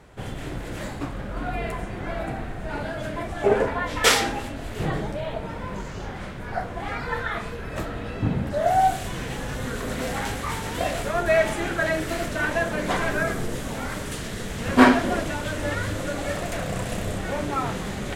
India small street neighbourhood voices
India , Kolhapur the ambiance of a small street. Voices, housework noises.
Schoeps ORTF